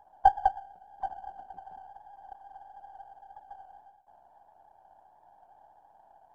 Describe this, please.
this sample is part of the icefield-library. i used a pair of soundman okm2 mics as contact microphones which i fixed to the surface of a frozen lake, then recorded the sounds made by throwing or skimming several stones and pebbles across the ice. wonderful effects can also be achieved by filtering or timestretching the files.
chill, cold, crack, field-recording, ice, lake, skid, winter